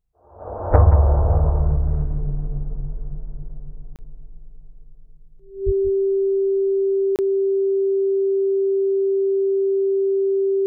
Gritty lo-fi explosion
Explosion sounding pretty lo-fi after being pitched down.
bass, boom, explosion, gritty, noise, processed, rumble, sound-fx